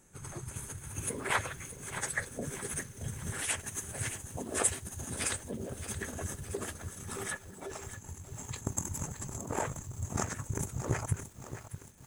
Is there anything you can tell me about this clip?
csound - convtest
Testing csound's cross-synthesis opcodes on some field recordings.
ORCH:
kr = 4410
ksmps = 10
nchnls = 2
zakinit 2, 2
instr 1
aconv1 cross2 a1, a3, 4096, 8, 99, 1
aconv2 cross2 a2, a4, 4096, 8, 99, 1
aconv1 diff aconv1
aconv2 diff aconv2
zaw aconv1, 1
zaw aconv2, 2
outs aconv1*(p4), aconv2*(p4)
endin
instr 2
a3 zar 1
a4 zar 2
aconv1 cross2 a1, a3, 4096, 8, 99, 1
aconv2 cross2 a2, a4, 4096, 8, 99, 1
aconv1 diff aconv1
aconv2 diff aconv2
outs aconv1, aconv2
endin
SCORE:
;GAUSSIAN WINDOW
f99 0 4096 20 6 1
i1 0 34 1
i1 34 34 0
i2 34 34
e
concrete, convolution, cross-sythesis, noise, spectral